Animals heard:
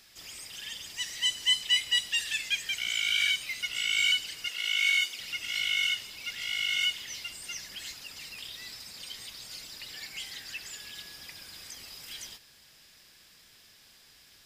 Hamerkop